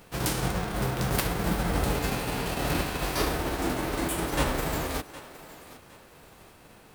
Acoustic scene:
elevator